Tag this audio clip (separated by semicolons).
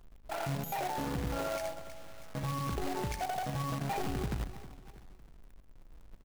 ambient; glitch; idm; nes; snes